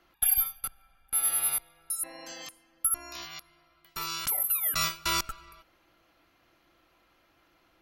Alien UFO blip bleep blast ray radar satellite tech space electronic synth
Alien tech sounds in separate wave forms, to splice up or use consecutively as recorded.
"Raiders of the Lost Clam!!!" uses freesoundorg sounds!
command, freaky, horror, Luke, score, solo, star, trek, wars